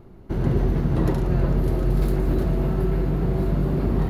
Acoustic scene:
subway